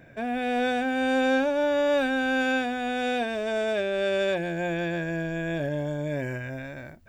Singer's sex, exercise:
male, scales